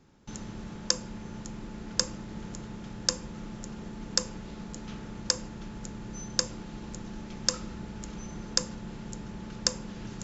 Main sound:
valve